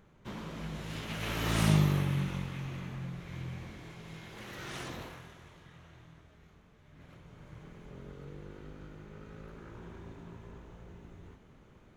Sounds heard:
engine